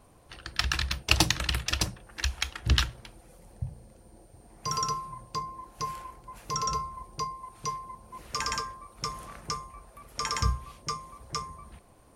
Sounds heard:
keyboard typing, phone ringing